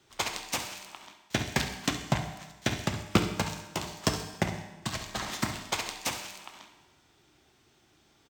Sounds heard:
run